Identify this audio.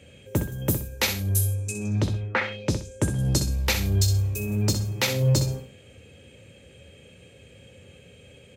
67 Dream Keys, longer version this time in a wave file.
Made in FL Studio with stock sounds.
Produced and written by: R3K4CE & NolyaW
(M.M.)